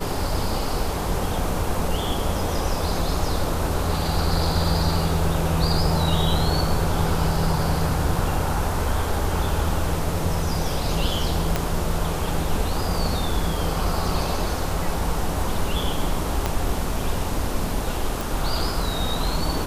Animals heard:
Chestnut-sided Warbler, Eastern Wood pewee, Pine Warbler, Veery